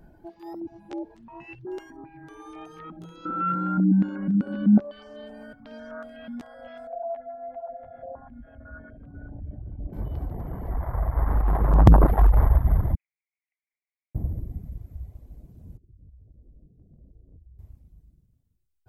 Big Bang pitchup
Winding up to a cosmic explosion with some interesting stereo imaging.
bang, cosmic, explosion